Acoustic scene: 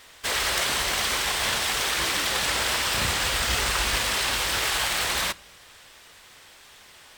park